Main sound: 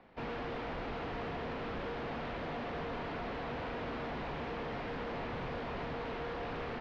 fan